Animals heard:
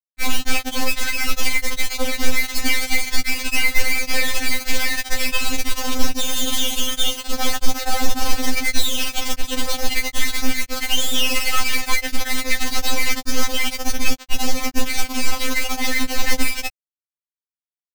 Waller's Starling, Yellow-whiskered Greenbul